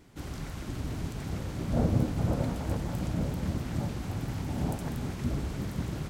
Thunderstorm, rain and constant rumble. The sound of rain hitting the pavement. A sudden dramatic increase in rain. Recorded at Kalundborg in Denmark, August 2008, with Zoom H2 built-in microphones set to rear angle.